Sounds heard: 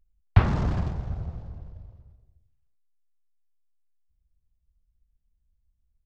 explosion